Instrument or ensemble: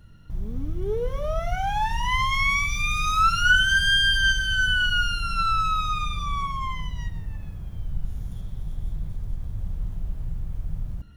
siren